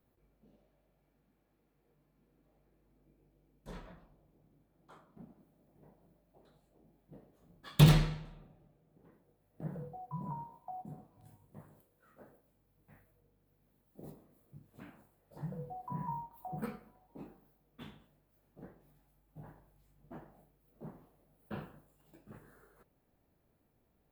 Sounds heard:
door open close, footsteps, phone ringing